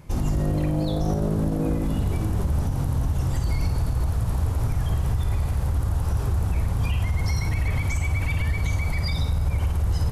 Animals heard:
Gray Catbird, Northern Flicker, Wood Thrush, unidentified bird